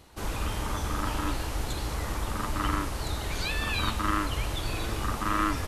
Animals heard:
Gray Catbird